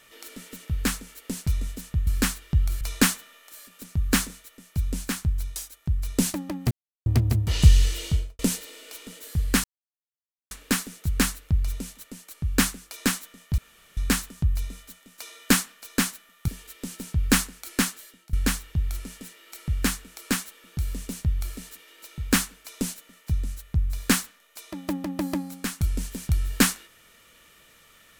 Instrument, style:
drum kit, funk